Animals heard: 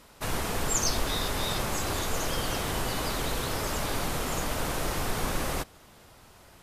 Mountain Chickadee